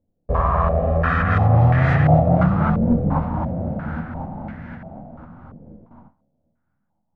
Cinematic Tension Build Up. action atmosphere daunting effect film flashback future granular movie murder night processed sci-fi shock shocked sound suspense tension
Album: Cinematic Sounds
daunting, movie, murder, noise, shocked